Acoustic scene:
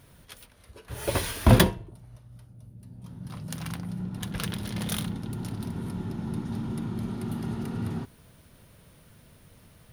kitchen